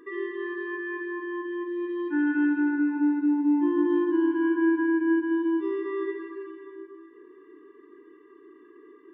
FORF Main Theme Obój 01
cinematic, epic, orchestral, soundtrack, trailer